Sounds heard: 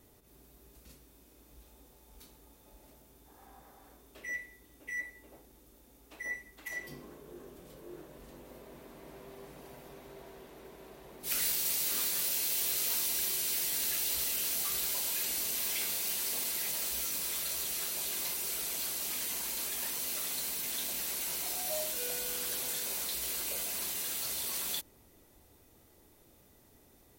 bell ringing, microwave, running water